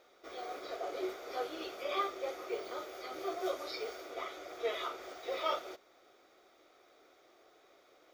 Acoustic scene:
bus